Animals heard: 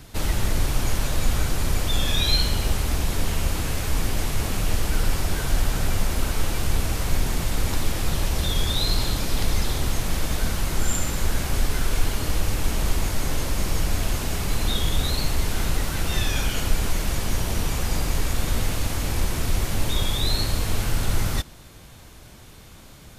American Crow, Blue Jay, Brown Creeper, Eastern Wood pewee, Ovenbird, Unknown